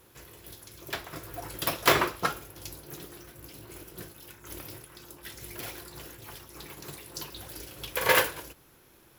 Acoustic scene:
kitchen